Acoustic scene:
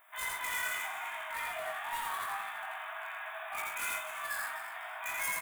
park